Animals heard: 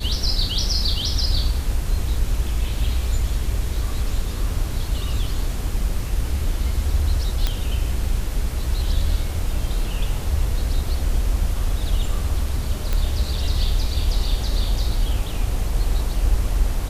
American Crow, Common Yellowthroat, Ovenbird, Red-eyed Vireo